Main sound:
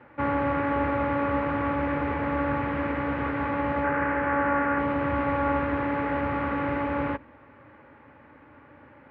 fan